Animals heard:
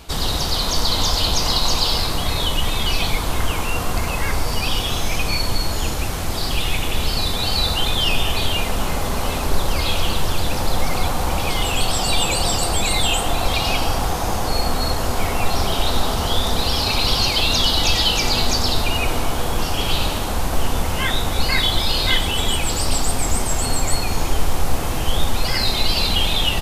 Black-and-white Warbler, Black-throated Green Warbler, Ovenbird, Red-eyed Vireo, Rose-breasted Grosbeak, Veery, White-breasted Nuthatch